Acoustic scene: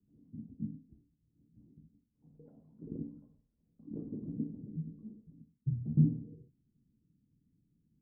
restroom